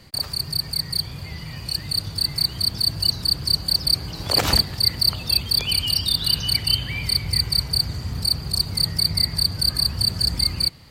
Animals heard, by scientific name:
Gryllus campestris